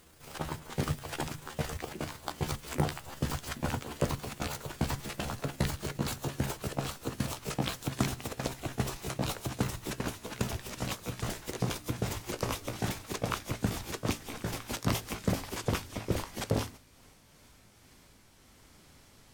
Running on carpet: light shoes. Recorded with a ZOOM H2 in a basement of a house, normalized with Audacity.